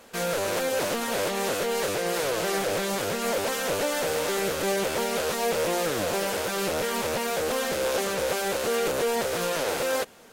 Chaser 2 Flicker
2nd phase to chaser 1 with different bass theory.